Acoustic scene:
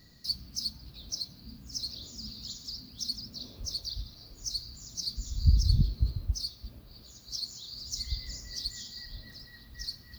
park